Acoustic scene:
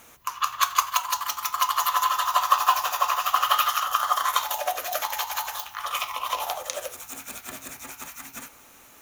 restroom